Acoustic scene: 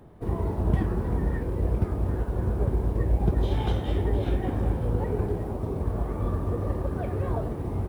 residential area